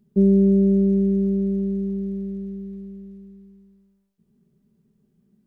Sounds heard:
bass guitar, guitar, plucked string instrument, musical instrument, music